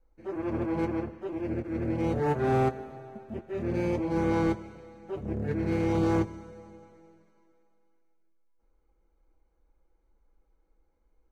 Playing The Double Bass Vibrato Style in FL Studio.
Smooth,Bassy,Soft,Hype,Dreamy